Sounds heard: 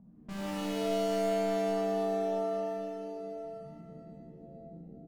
bowed string instrument, musical instrument, music